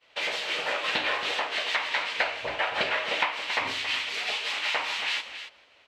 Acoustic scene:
restroom